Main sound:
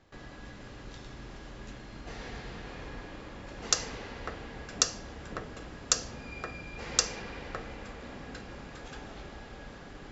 valve